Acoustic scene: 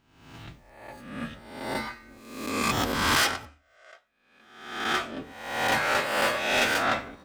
kitchen